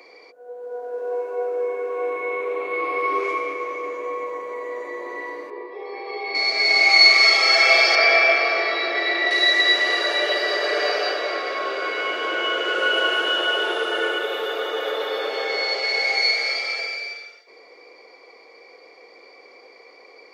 Atmospheric Seq 1
A mysterious sequence good for Sci-Fi movies. Sample generated via computer synthesis.